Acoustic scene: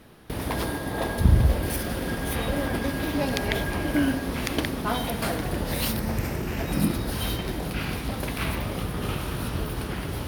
subway station